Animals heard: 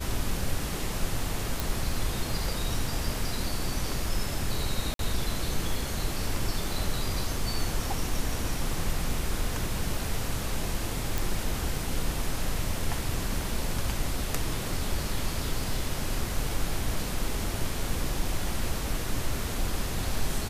Ovenbird, Winter Wren